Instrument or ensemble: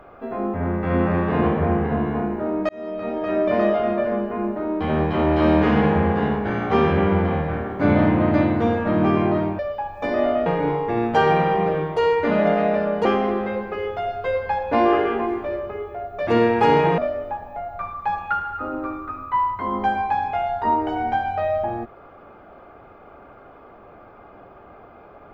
solo piano